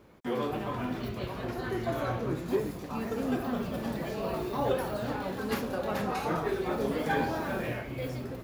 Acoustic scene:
restaurant